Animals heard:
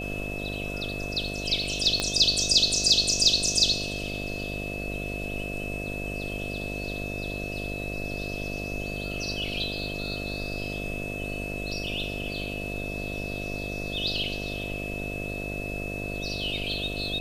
American Crow, Black-throated Blue Warbler, Ovenbird, Red-eyed Vireo, Tennessee Warbler